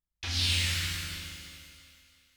Created by layering synths on Logic Pro X.